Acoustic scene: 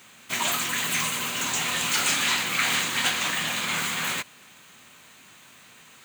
restroom